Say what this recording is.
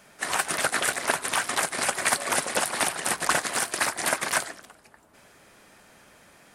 Liquid bottle shaking long
Liquid shaking sound
Liquid, bottle, can, shaking, water